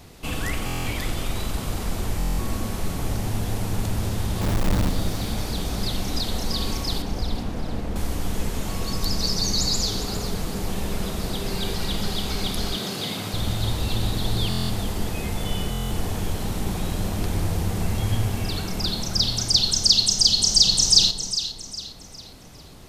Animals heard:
American Crow, Black-and-white Warbler, Black-throated Blue Warbler, Chestnut-sided Warbler, Eastern Wood pewee, Ovenbird, Rose-breasted Grosbeak, Wood Thrush